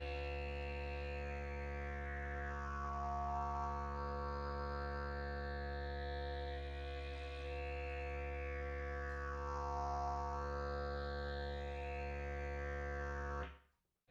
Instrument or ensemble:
didgeridoo